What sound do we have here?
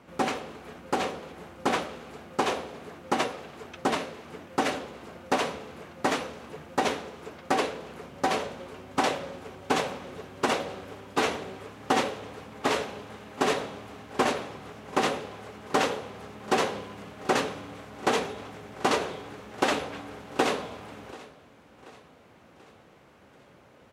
Recorded at York University UK using Edirol R4 recorder and Rode NT4 mic. Edited in Wavelab with L1 Ultramaximizer dither added.
Bang!
construction, field-recording, machinery, piledriver